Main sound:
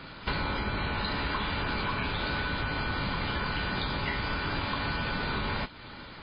pump